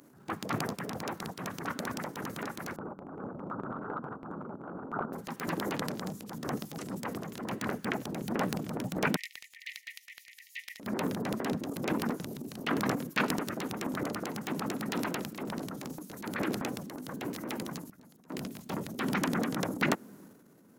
Tapping of hand on plastic sheet film. Recorded with mono microphone and ensemble. No post processing